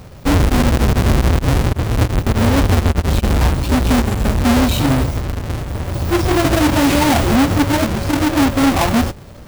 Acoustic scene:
bus